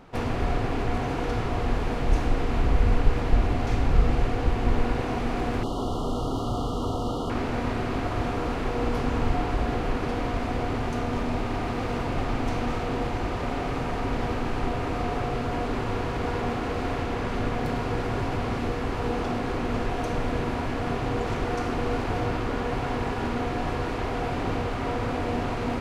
birmingham-aston-canal-extractor-fan
UK Birmingham canal between ICC and Aston, large factory with very powerful extractor fan exhaust from roof running in foreground. Air flow noise superimposed on fan motor drone with some phasing.
H2 Zoom front mic with wind shield, hand held, some wind noise, worse towards end, missed the foreground fan switch off.